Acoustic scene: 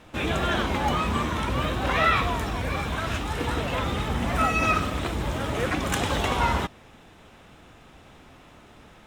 park